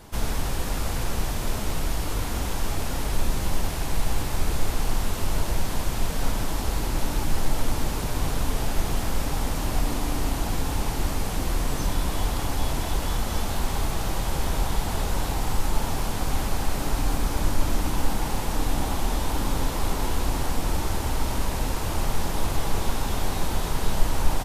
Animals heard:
Black-capped Chickadee